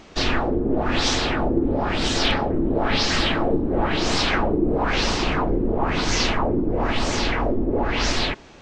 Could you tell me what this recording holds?
Noise Cache 9
Another weird sound made by "wah wah-ing" and echoing Audacity's noise choices.
alien, bass, space, noise, water, weird, horror, sci-fi, psychic, death